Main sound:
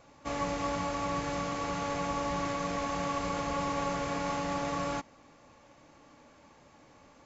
fan